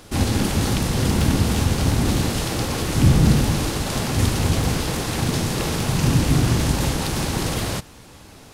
Korea Seoul Rain Rooftop
alarm, alert, bell, city, field-recording, korea, korean, rain, raining, ringing, rural, seoul, south-korea, southkorea, thunder, thunderstorm